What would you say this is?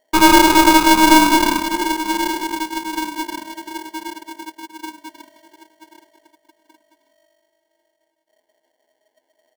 THE DARK FUTURE
Dark Suspenseful Sci-Fi Sounds
Just send me a link of your work :)
Sci, Horror, Free, Scifi, Cinematic, Suspense, Dark, Futuristic, Ambient, Film, Drone, Atmosphere, Suspenseful, Mood, Movie, fi, Future